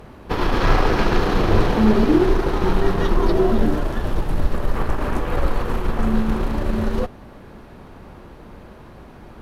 Hotel do Mar 2012-4
Hotel do Mar,Sesimbra, Portugal 19-Aug-2012 23:02, recorded with a Zoom H1, internal mic with standard windscreen.
Ambiance recording.
People are walking and talking and laughing in the promenade by the beach below my hotel room (approx 80-100m away).
Sound of sea waves and also the TVs from various rooms in the hotel.
night, sea, happy, laughing, Summer, ambiance, Portugal, August, night-walk, talking, Sesimbra, balcony, hotel, chatting, waves, distant